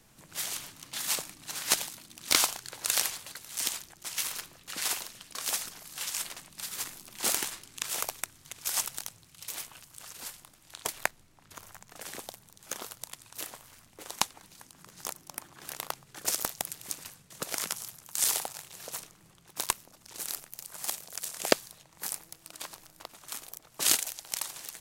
Footsteps on Dry Leaves, Grass, and Tarmac (Cornwall, UK)
This a spare recording from a short film I was making. It's a stereos track but all sounds are recorded to the left channel. This was recorded on a ZOOM H4N and a Sennheiser ME67. This sound is me walking on several surfaces near a stream in Cornwall, UK. I walk in a woodland first, then on a road, then by a stream.
footstep, footsteps, leaves, river, walking